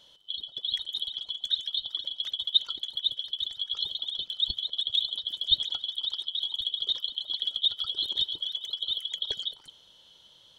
I used:
-Rode M2
-Plastic bucket
-Stainless steel straw
-Focusrite Solo
bubble, burbuja, field-recording, water